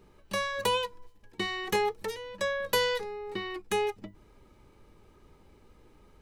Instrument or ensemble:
acoustic guitar